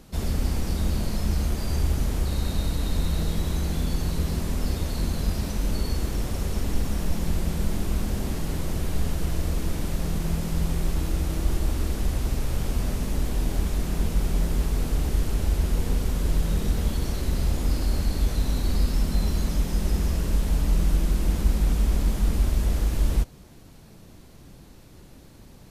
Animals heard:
Winter Wren